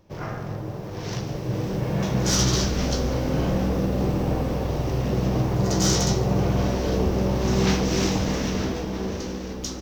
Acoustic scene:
elevator